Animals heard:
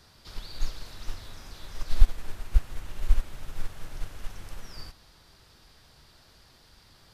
Louisiana Waterthrush, Ovenbird